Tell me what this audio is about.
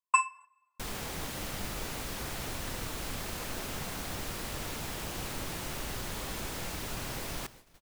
This is the first in a multisampled pack.
The chimes were synthesised then sampled over 2 octaves.
This is the note C.
chime, metallic, one-shot, short, synthesised